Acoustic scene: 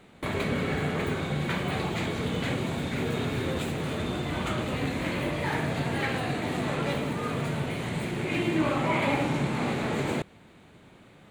subway station